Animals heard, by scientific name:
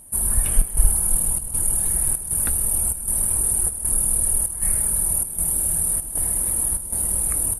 Okanagana occidentalis